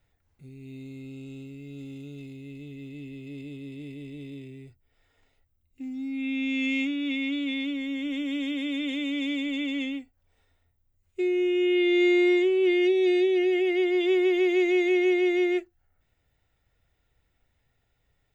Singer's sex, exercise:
male, long tones